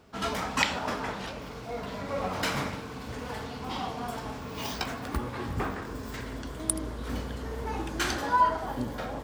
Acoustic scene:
crowded indoor